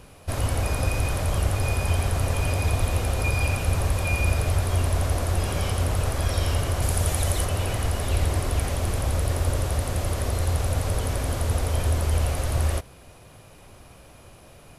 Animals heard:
Blue Jay